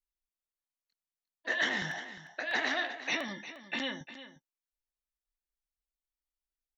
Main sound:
throat clearing